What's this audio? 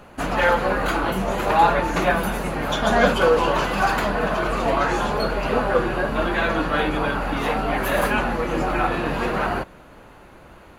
Mono field recording of a busy restaurant. People chatting in English and silverware clattering.
field-recording, restaurant, vocals, people